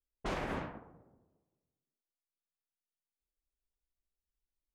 A firing SFX from a battle rifle, artificially created with Audacity.
Battle, Gunshot, Rifle